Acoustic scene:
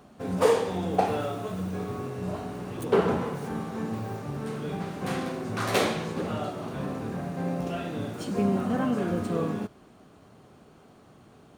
cafe